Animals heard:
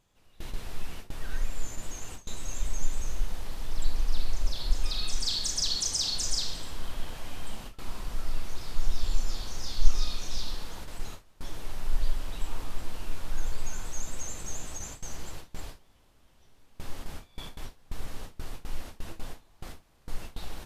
American Robin, Black-and-white Warbler, Blue Jay, Brown Creeper, Ovenbird